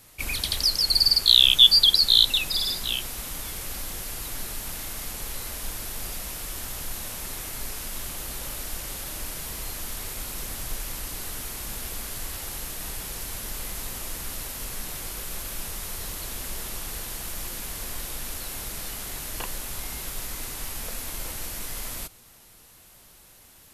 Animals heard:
Eurasian Skylark